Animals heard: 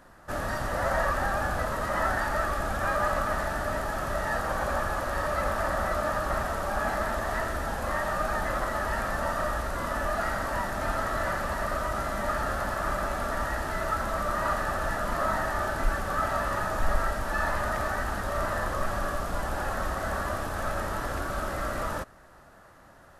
Canada Goose